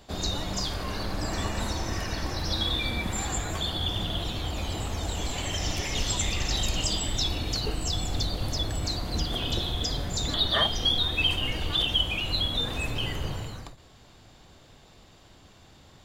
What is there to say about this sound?
los sonidos de pajaros en la uem